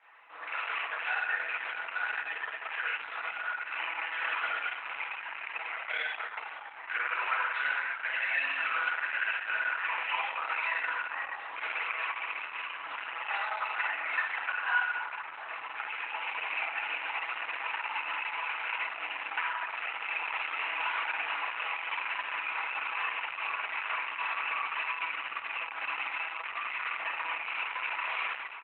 REcorded with ZOOM f4 + At 385b, in a town of Jalisco, Mexico.
ambience is for a proyect call Music Hunters.